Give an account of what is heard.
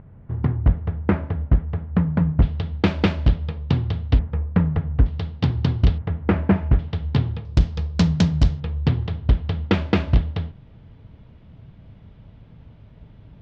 Rock drum loop
My first drum loop created on my Yamaha electronic drums. Recorded into a laptop and then edited in audacity